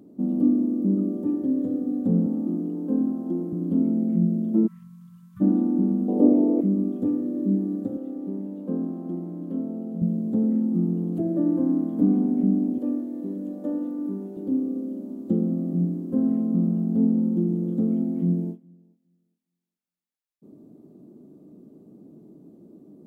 piano background 2
Just some quick piano background for the videos, I originally used it to put on a video of some DIY stuff
Not so very proud of it, but I think that will do if using in a simple projects.
That's why I'm giving it away for free. :) hope that helps!